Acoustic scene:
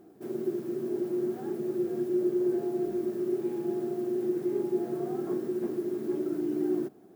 subway